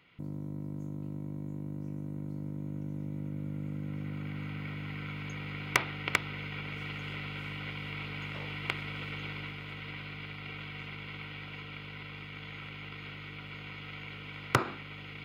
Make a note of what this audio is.
humming noise and other noises made by my vintage Telefunken valve radio.